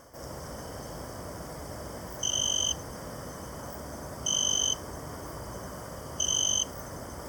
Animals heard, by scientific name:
Oecanthus pellucens